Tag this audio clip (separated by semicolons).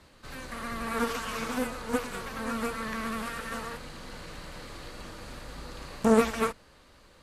Bccc; williams-mix; flies; country-sounds